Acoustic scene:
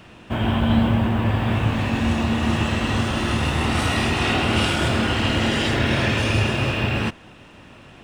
residential area